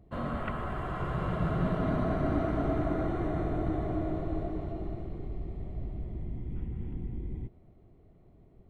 Drone sounds that are Intense and scary. Slow and breathy make it a true scary sounds.